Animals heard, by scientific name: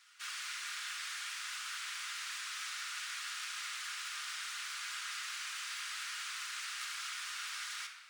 Chorthippus acroleucus